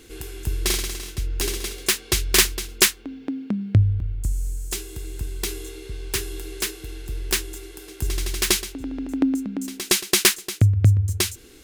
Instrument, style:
drum kit, latin